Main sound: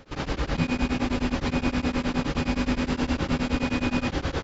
slide rail